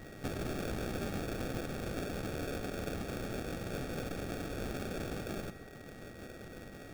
Wind blowing through the trees in a forest in Sweden at night. There is no rain, only wind blowing in the trees.
air, blowing, foliage, forest, leaves, night, trees, wind